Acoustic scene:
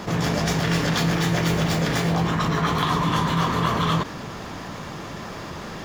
restroom